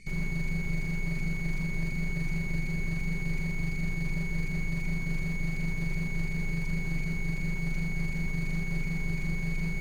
hypnotic texture simulating some weird machines running in background
ambience, ambient, atmosphere, backgroung, drone, electro, engine, experiment, film, fx, illbient, industrial, machine, noise, pad, sci-fi, score, soundeffect, soundscape, soundtrack, strange, suspence, texture, weird